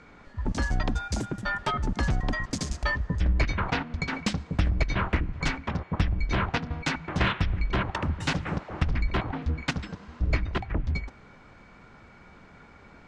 This loop has been created using the program Live included Ableton 5and krypt electronic sequencer drums plug in in the packet of reaktorelectronic instrument 2 xt